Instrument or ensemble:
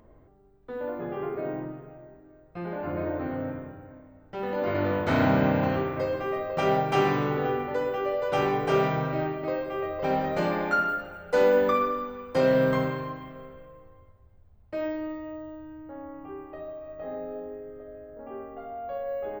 solo piano